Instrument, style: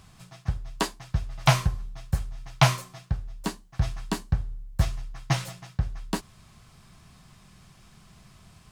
drum kit, rock